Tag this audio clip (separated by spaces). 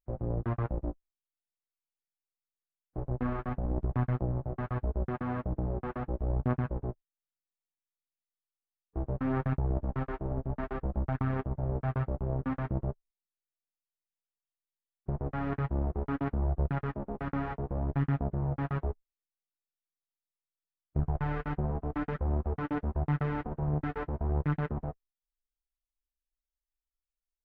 synth synthesis house dance electro bounce dub-step effect acid bassline analog loop ambient retro sound techno bass club trance electronic